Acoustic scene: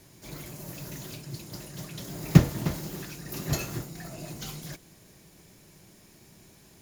kitchen